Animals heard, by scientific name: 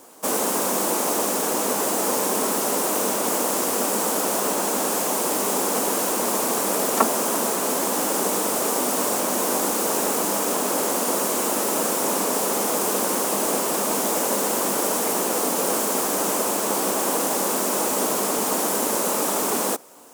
Chorthippus mollis